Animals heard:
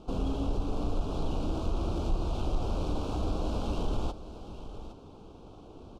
Red-eyed Vireo